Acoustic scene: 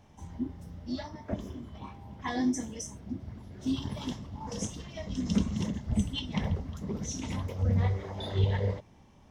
bus